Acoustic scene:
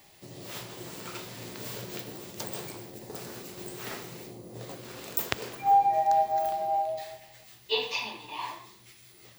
elevator